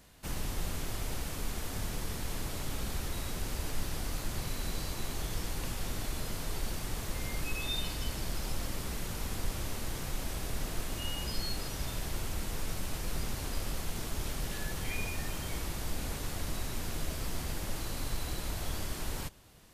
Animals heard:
Hermit Thrush, Winter Wren